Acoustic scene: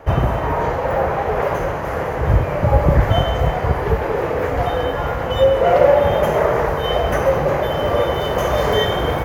subway station